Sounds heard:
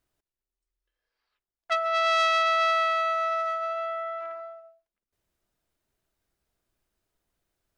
trumpet, brass instrument, musical instrument, music